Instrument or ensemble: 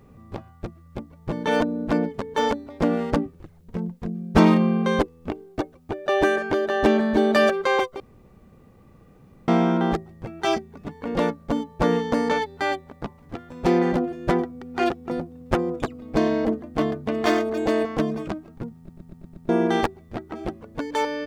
acoustic guitar